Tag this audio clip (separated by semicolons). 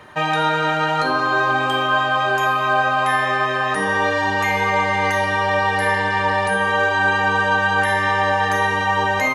chords; melodic; spirit; harmony; angel; mysterious; ethereal; voices; soft